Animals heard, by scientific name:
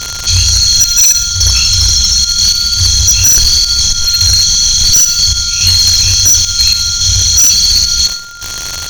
Boana albomarginata, Scinax alter